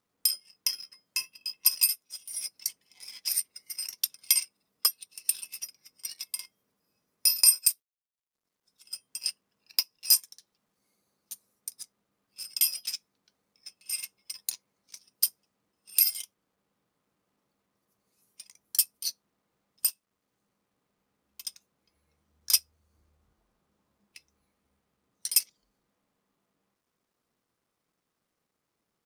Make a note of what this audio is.
metal wrenches general handling foley
Two metal spanners / wrenches being handled in various ways. Close mic with Tascam DR100. Cleaned up a bit (light compression).
foley, handling, metal, wrench